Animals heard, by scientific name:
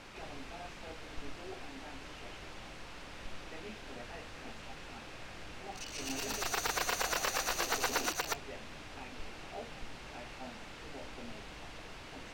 Parnassiana chelmos